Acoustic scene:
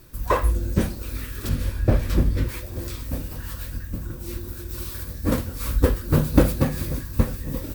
restroom